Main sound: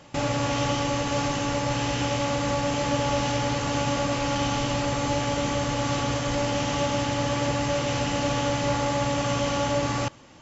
fan